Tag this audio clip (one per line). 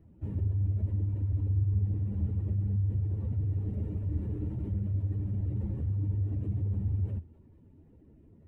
sounddesign
surround
roomtone